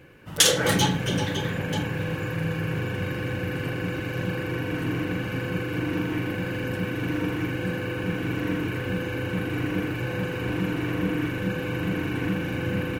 Old soviet refrigerator "Бирюса" ("Birjusa") starts and rumble and stops.
USSR, stop, kitchen, start, soviet, refrigerator, rumble